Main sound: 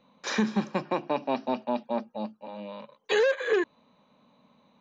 laughter